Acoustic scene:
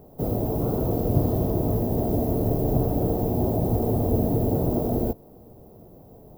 elevator